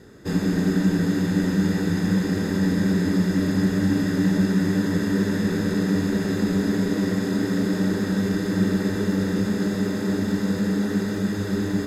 Monk Om
Ambience for a cave or religious building in a dark setting video game I'd say.
Recorded with Zoom H2. Edited with Audacity.
humm, humming